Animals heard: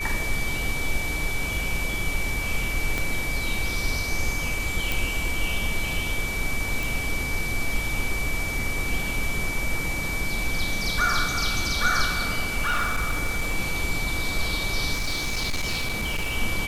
American Crow, Black-throated Blue Warbler, Blackburnian Warbler, Ovenbird, Red-eyed Vireo, Scarlet Tanager, Veery, Yellow-bellied Sapsucker, Yellow-rumped Warbler